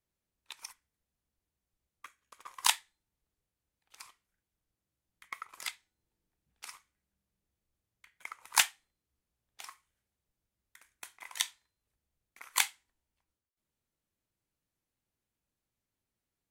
Handgun / Pistol Removing Mag and Inserting Mag Foley
Various attempts at removing an empty magazine and inserting an empty magazine into a pistol. Little room echo due to issues, sorry about that.
RECORDED USING THE ZOOM H5 FOUR-TRACK PORTABLE RECORDER
EDITED USING AUDACITY